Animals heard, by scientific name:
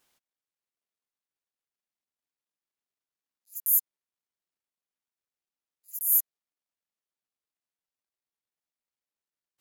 Synephippius obvius